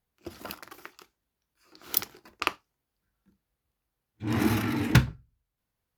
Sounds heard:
wardrobe drawer open close